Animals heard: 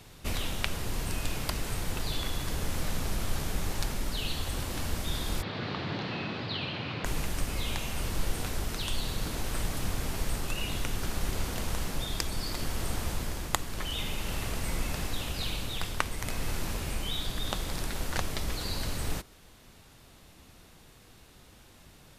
American Robin, Blue-headed Vireo